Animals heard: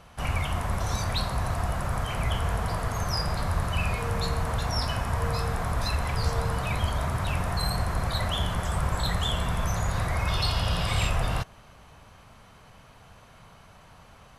Gray Catbird, Red-winged Blackbird